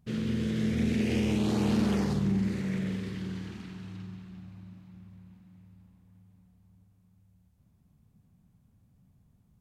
Lentokone, potkurikone, rullaus, nousu, lähtö / An aeroplane, passenger plane, propeller aircfaft, DC-3, Dakota, taxing, taking off
Matkustajakone DC-3 (Dakota). Rullaus kiitoradan päähän, lähtö nousuun, nousu ilmaan, etääntyy.
Paikka/Place: Suomi / Finland / Kouvola, Utti
Aika/Date: 04.04.1978
Aeroplane, Air-travel, Aviation, Field-Recording, Finland, Finnish-Broadcasting-Company, Ilmailu, Lentokoneet, Potkurikoneet, Soundfx, Suomi, Takeoff, Tehosteet, Yle, Yleisradio